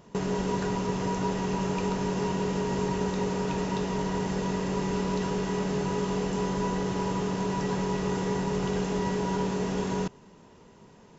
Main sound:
pump